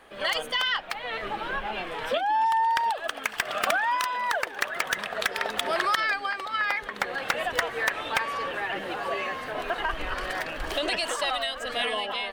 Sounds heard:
cheering, human group actions